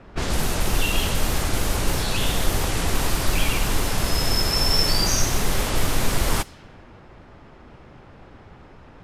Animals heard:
Black-throated Green Warbler, Red-eyed Vireo